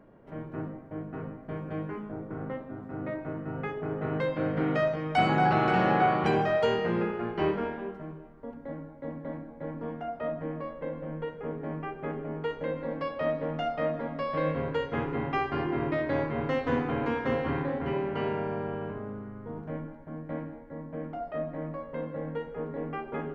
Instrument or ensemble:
solo piano